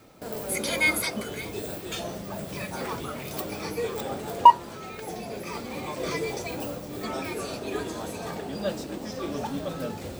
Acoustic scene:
crowded indoor